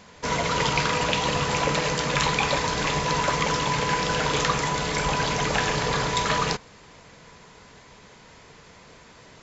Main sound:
pump